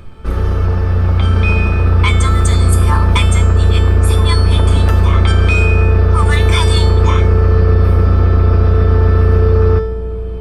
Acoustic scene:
car